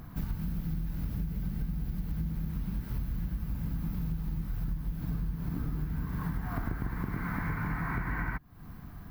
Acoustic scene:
residential area